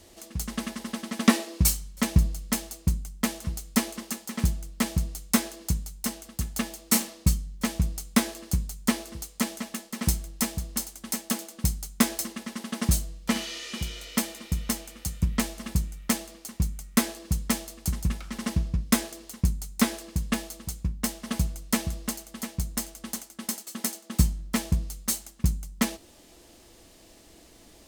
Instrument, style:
drum kit, dance